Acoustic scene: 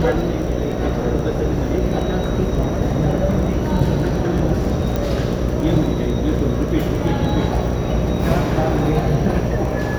subway station